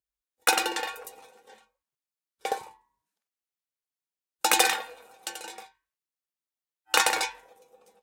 Studio recording of a medium sized empty tin metal can falling and rolling over concrete floor.
GEAR:
Oktava MK-012
Orion Antelope
FORMAT: